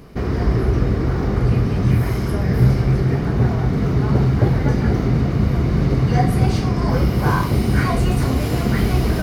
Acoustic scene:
subway